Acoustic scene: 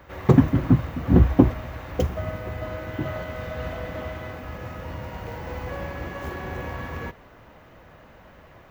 car